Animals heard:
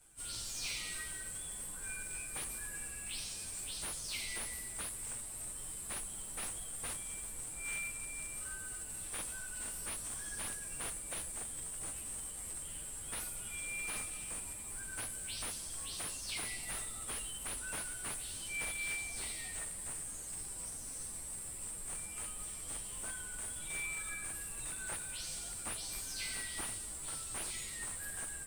Black-capped Becard, Black-faced Antthrush, Bright-rumped Attila, Buff-breasted Wren, Dusky-capped Greenlet, Gray Antbird, Hauxwell's Thrush, Screaming Piha